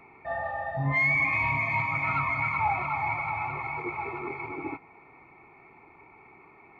Samurai Jugular - 19
A samurai at your jugular! Weird sound effects I made that you can have, too.
dilation, effect, experimental, high-pitched, sci-fi, sfx, sound, spacey, sweetener, time, trippy